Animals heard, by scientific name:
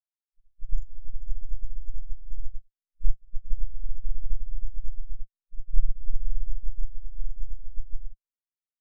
Teleogryllus commodus